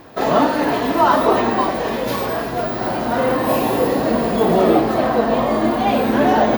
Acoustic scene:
cafe